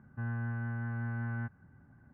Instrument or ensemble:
contrabass